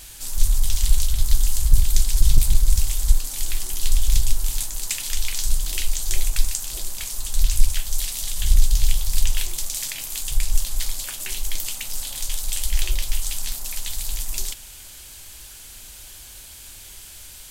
Water Falling into Gutter 2
Recorded with Zoom H6 in a suburban neighborhood.